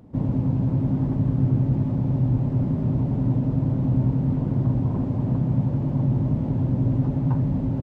Large ship engine running recorded in cabin
Large ship 40 metres long boat with engines running. M/V blue Horizon, operating in the Red Sea. The engines shut down about 1 min in leaving the sound of the power generator and air conditioning. Recorded with a Contour+2 Camera.
aircon, boat, field-recording, hum, marine, mechanical, nautical, sea, ship, throb